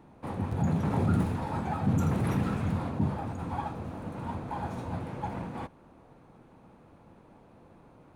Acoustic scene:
bus